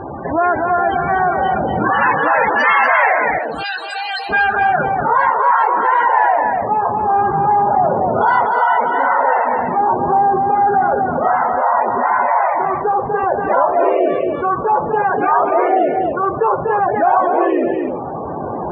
Crowd Protest March passing for Black Lives Matter 2020 in Toronto
contact for raw audio
toronto, hands-up-dont-shoot, no-justice-no-peace, black-lives-matter, crowds, protest, march, field-recording, 2020